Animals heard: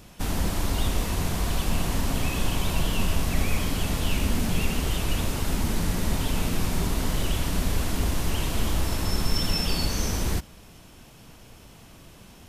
Black-throated Green Warbler, Red-eyed Vireo, Scarlet Tanager